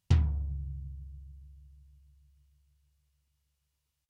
Dirty Tony's Tom 16'' 051
This is the Dirty Tony's Tom 16''. He recorded it at Johnny's studio, the only studio with a hole in the wall! It has been recorded with four mics, and this is the mix of all!
16, dirty, drum, drumset, kit, pack, punk, raw, real, realistic, set, tom, tonys